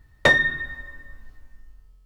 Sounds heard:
piano, keyboard (musical), musical instrument, music